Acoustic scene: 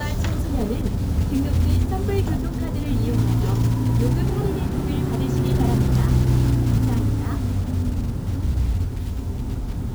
bus